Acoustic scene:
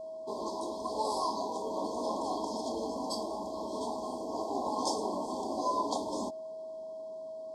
restaurant